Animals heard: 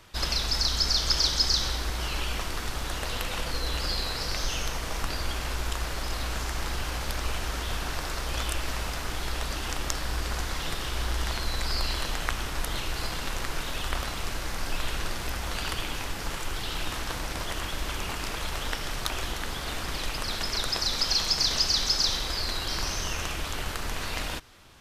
Black-throated Blue Warbler, Ovenbird, Red-eyed Vireo